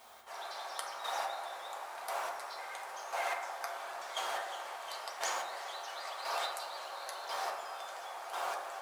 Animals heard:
American Goldfinch, Downy Woodpecker, White-breasted Nuthatch, Yellow-bellied Sapsucker